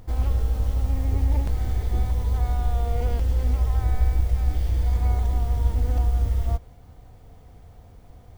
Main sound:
mosquito